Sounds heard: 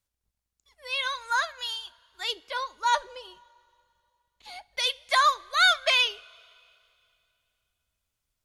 crying and sobbing, human voice